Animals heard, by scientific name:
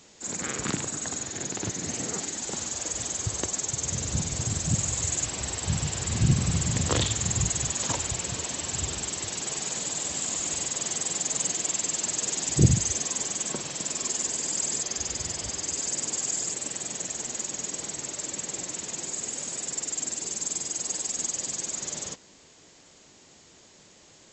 Tettigonia cantans